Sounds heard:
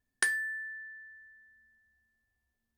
glockenspiel, mallet percussion, percussion, musical instrument, music